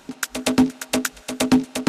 bongo rythm1
128 bpm bongo drumloop
beats, drum-loops, loops, percussion